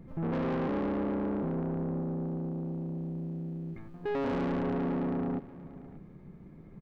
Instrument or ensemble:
electric guitar